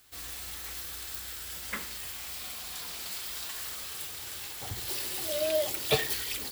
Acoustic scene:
kitchen